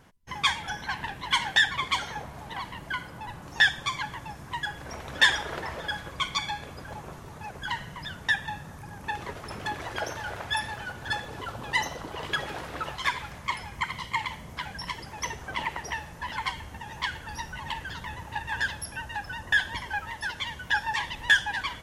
coot concert
A mono recording of a large group of coots (fulica atra) playing in water on a pond near Paris / Marne -la-Vallée. AT3031+Sharp MD-MT80
ambience, fulica-atra, mono, coot, bird, pond, field-recording